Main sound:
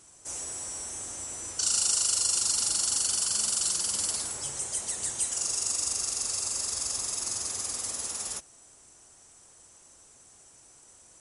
truck